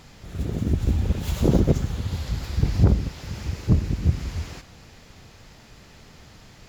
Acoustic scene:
street